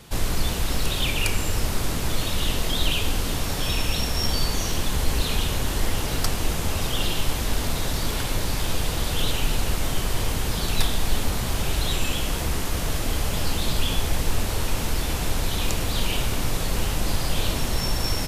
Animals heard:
Black-throated Green Warbler, Brown Creeper, Red-eyed Vireo